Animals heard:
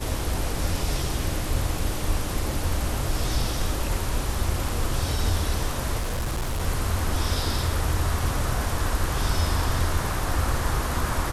Gray Catbird